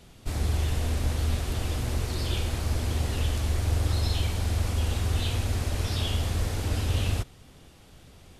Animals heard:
Red-eyed Vireo